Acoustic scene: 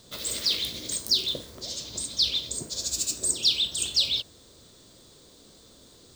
park